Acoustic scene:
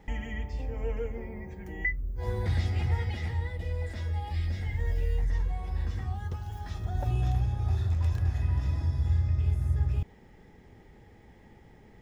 car